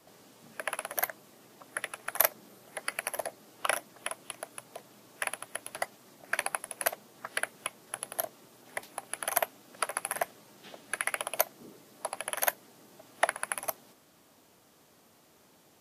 Slowly using the scrollwheel on an old mouse
Someone scrolling down a webpage or Word doc, or whatever!